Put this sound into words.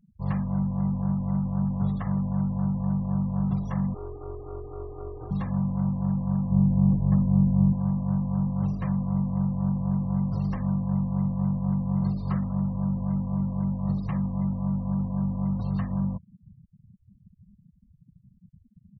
Sound of a digipress machine, which is used to make a Lymphatic drainage massage. It looks like pants which are inflating and deflating. Recorded with Zoom H1 at one massage center in Banska Bystrica (Slovakia) when my girlfriend was having the Lymphatic drainage massage.
50-hz, body, drainage, human, massage